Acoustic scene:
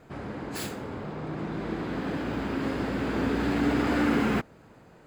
street